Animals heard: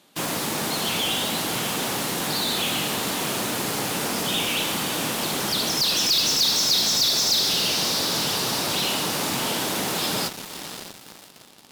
Eastern Wood pewee, Ovenbird, Red-eyed Vireo